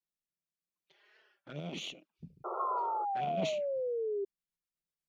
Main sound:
sneeze